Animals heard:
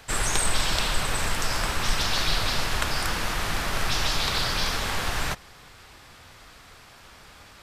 Blackburnian Warbler, Unknown, Wood Thrush